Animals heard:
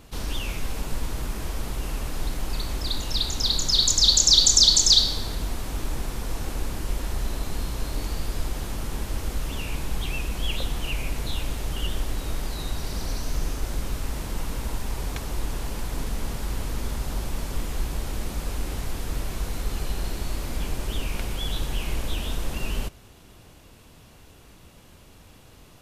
Black-throated Blue Warbler, Ovenbird, Prairie Warbler, Scarlet Tanager